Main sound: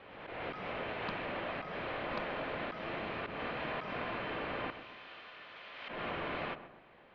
valve